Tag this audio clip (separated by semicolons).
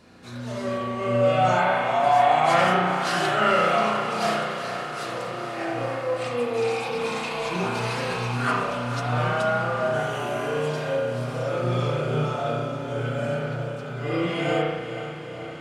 horror; weird; scary; zombies; creepy; terror; suspense